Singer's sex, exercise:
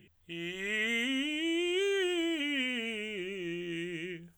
male, scales